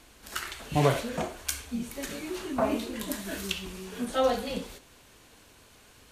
Himalaya Lodge Nepal atmosphere interior
quite conversations in a remote Himalayan lodge